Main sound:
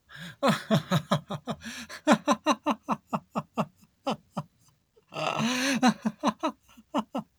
laughter